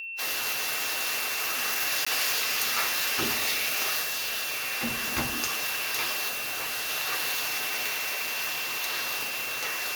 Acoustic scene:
kitchen